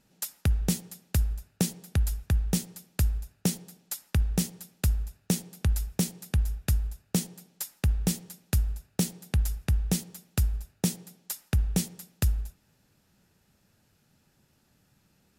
another version of romper. Drum loop created by me, Number at end indicates tempo
breakbeat, loop, drumloop, drum, beat